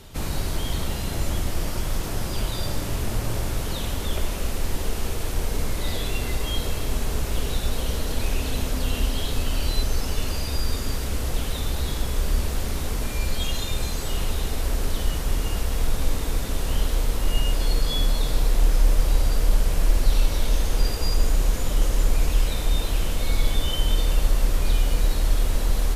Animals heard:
Black-throated Green Warbler, Blackburnian Warbler, Hermit Thrush, Ovenbird, Red-eyed Vireo